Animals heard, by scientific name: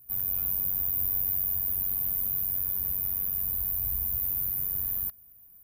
Ruspolia nitidula